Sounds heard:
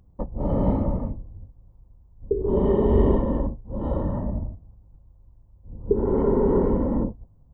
breathing, respiratory sounds